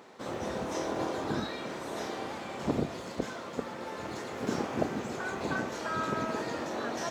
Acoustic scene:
street